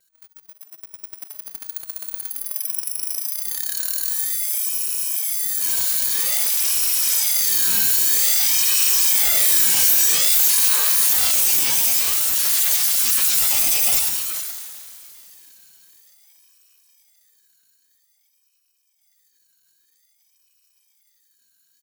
Riser made with Massive in Reaper. Eight bars long.